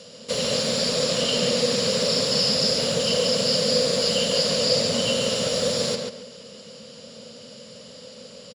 2017-02-08 Dumaguete 1115pm
Recorded with an iPhone in Dumaguete, Philippines. Evening ambiance in the suburbs, particularly of dogs.